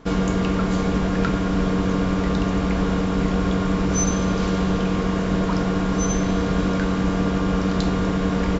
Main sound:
pump